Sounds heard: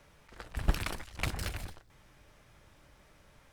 crumpling and crinkling